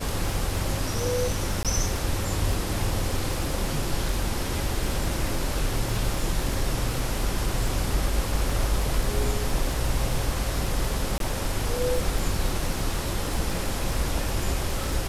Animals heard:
White-tipped Dove